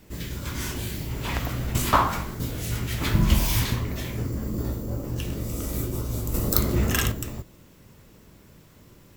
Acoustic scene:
elevator